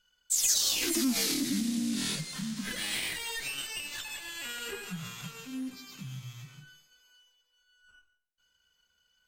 Warped Downlifter
A Downlifter that you can use in any of your songs
Dance, Dubstep